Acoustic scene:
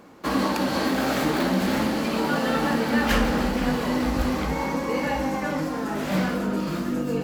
cafe